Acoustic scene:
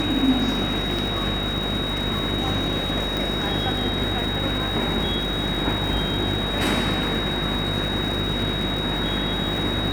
subway station